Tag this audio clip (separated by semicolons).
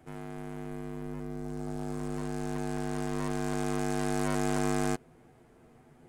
experimental; sound-trip; sound-enigma; electronic